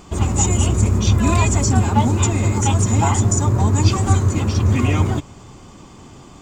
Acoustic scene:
car